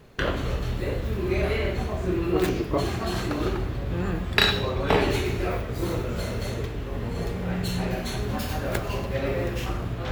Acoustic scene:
restaurant